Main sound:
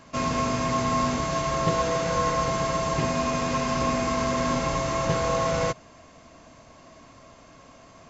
slide rail